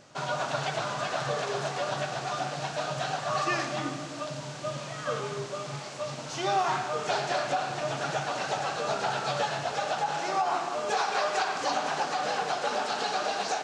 Kecak - Monkey Chant
Indonesian Monkey Chant (Kecak) recorded at the Indonesia Pavilion, World Expo, Shanghai.
monkey, Ramayana, trance, dayak, Monkey-chant, filed-recording